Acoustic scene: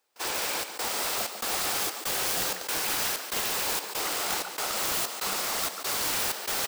park